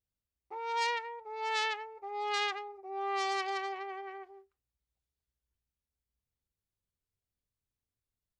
Wah Wah Wah Wah on Trumpet